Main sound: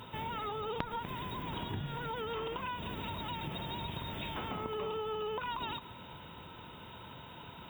mosquito